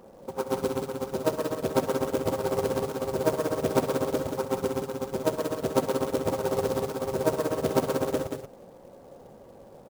ZEF-rastathing 120bpm
A sweet dubby melody, very mental, at 120 bpm on Reaktor.
ambiant, dub, experimental, loop, melody, rythm